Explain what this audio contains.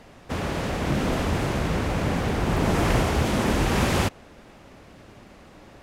#SOUNDSCAPE
Storm in Vernazza [Italy, 2020-04-10] - recording of the Ligurian Sea taken in Vernazza one of the villages that make up the Cinque Terre.
Sztorm w miejscowości Vernazza [Włochy, 2020-04-10] - nagranie wzburzonego Morza Liguryjskiego u wybrzeża Vernazzy, jednego z pięciu malowniczych miasteczek składających się na Cinque Terre.
coast-path, Europe, waves, storm